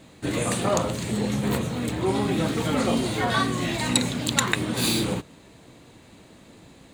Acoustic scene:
crowded indoor